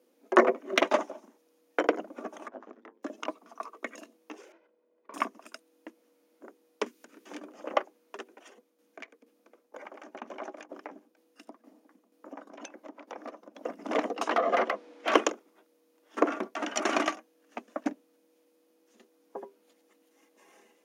Foley: open/close small wooden footlocker. Rummaging through toys.
rummaging, toys, box